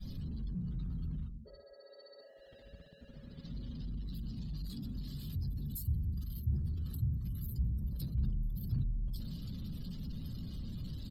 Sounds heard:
bell ringing, footsteps